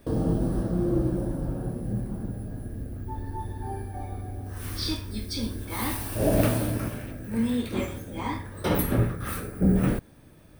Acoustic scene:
elevator